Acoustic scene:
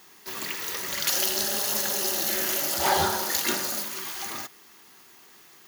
restroom